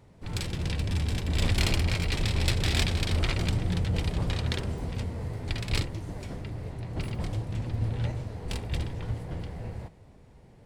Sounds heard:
vehicle